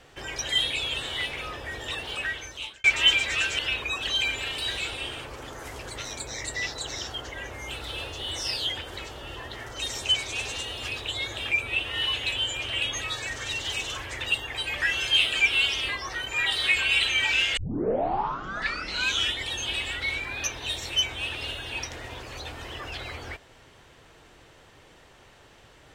TB1 track08
This recording was done February 27th, 2009, on Sherman Island, California.
california, blackbirds, sherman-island